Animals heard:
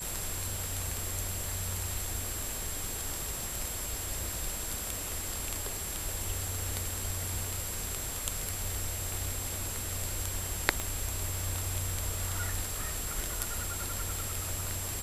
Erckel's Francolin